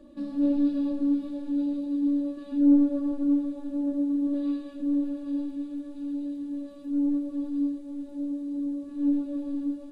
a piece of soft music. Can be used for various purposes. Created with a synthesizer and recorded with magiX studio.
Like it?